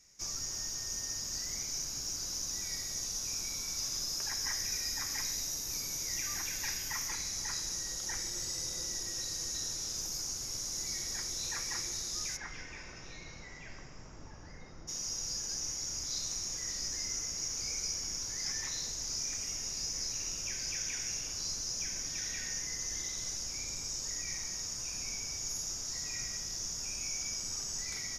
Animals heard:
Black-faced Antthrush, Buff-breasted Wren, Hauxwell's Thrush, Russet-backed Oropendola, Scale-breasted Woodpecker, Thrush-like Wren, unidentified bird